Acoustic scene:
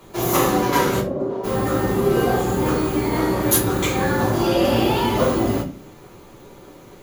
cafe